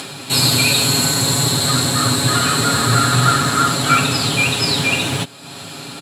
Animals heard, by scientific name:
Neocicada hieroglyphica